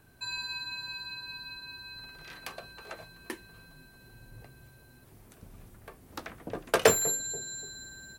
Phone ringing 5 times then picked up UK GPO 746
A telephone ringing, the British UK 1970s model GPO 746. It rings 5 times and is picked up and hung up again.
British, GPO, Telephone, United-Kingdom, up